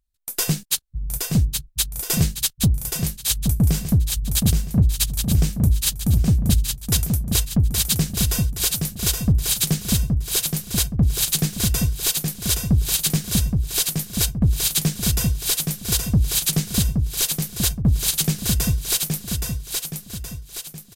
Alger full drums track